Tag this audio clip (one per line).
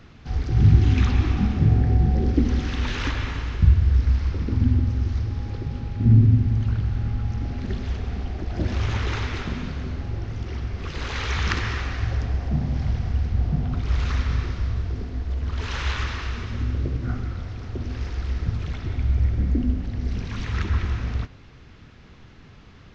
wind
water
atmosphere
field-recording
ambient
soundscape
ambience
weather
nature